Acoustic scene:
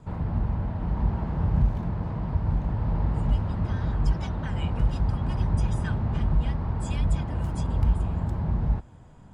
car